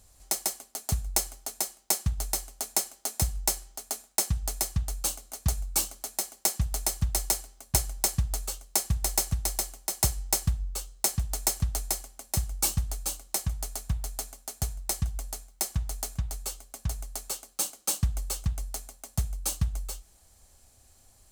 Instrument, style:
drum kit, afrocuban